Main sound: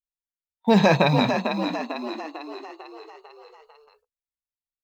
laughter